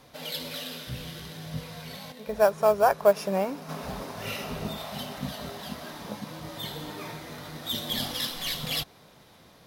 bird-park
From summer 2008 trip around Europe, recorded with my Creative mp3 player.Non stop bird sounds from botanical gardens in Amsterdam
bird, natural, park, relax